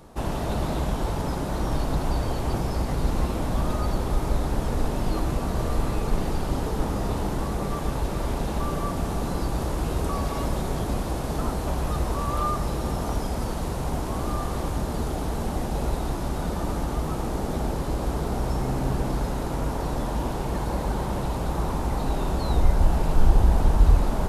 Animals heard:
Canada Goose, Red-winged Blackbird